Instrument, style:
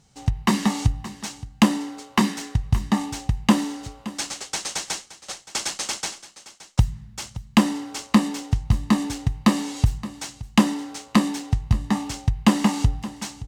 drum kit, funk